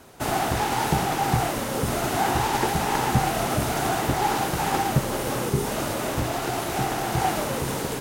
Old wind machine // Vanha tuulikone
Aeoliphone, manual, sound of wind when rotating a wooden cylinder against canvas causing friction, interior.
Tuulen ääntä tuulikoneella. Puista sylinteriä pyöritetään kangasta vasten, mistä syntyy kitkaa ja hankausta. Myös puisen telineen ääntä.
Tämä tuulikone on hankittu Yleen jo yhtiön varhaisvuosina. Markus Rautio oli hankkeessa aktiivinen toimija. Laitteessa on puinen kehikko, rimoista tehty sylinteri, joka pyöritettäessä hankaa ympäröivää kangasta. Tästä syntyy tuulta kuvaava ääni. Laite on lahjoitettu kuluneena Radio ja TV-museo Mastolaan.
Place/paikka: Suomi / Finland / Helsinki / Yle
Date/Aika: 2017
Instrument, Aeoliphone, Wind-machine, Tuuli, Wind, Tehosteet, Tuulikone, Kitka, Friction-idiophone, Yle, Friction, Suomi, Yleisradio, Soundfx, Hankaus, Finnish-Broadcasting-Company, Instrumentti